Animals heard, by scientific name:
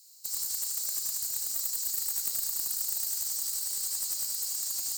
Saga hellenica